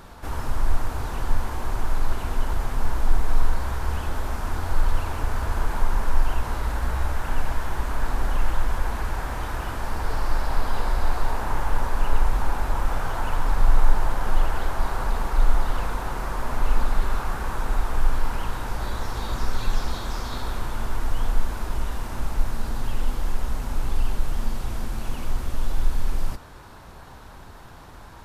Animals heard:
Blackburnian Warbler, Ovenbird, Pine Warbler, Red-eyed Vireo